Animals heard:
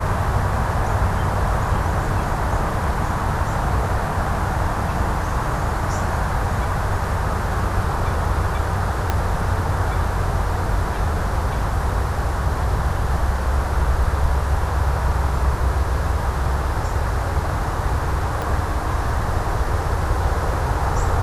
unidentified bird